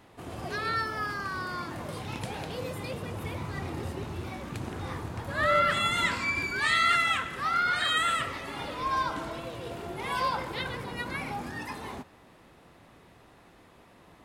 Récréation en école primaire (children playing at school)
Enfants jouant pendant la récréation, école primaire d'Andernos-les-Bains, Sud-Ouest de la France.
Children playing during the morning break, elementary school of Andernos-les-Bains, South-West of France.
children, shouting, school, playing, school-yard